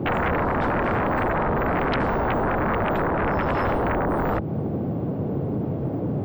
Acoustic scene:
bus